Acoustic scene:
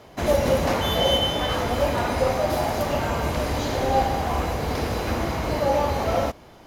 subway station